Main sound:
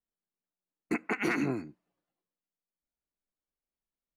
throat clearing